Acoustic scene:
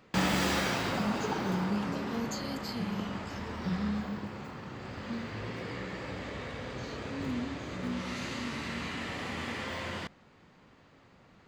street